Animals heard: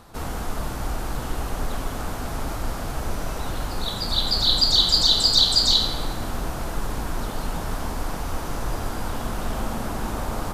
Black-throated Green Warbler, Ovenbird